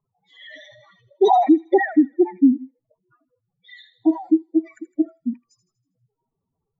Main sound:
cough